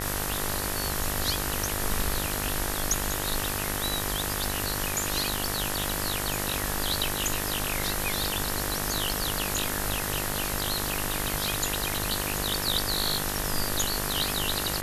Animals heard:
Eurasian Skylark, Hawaii Amakihi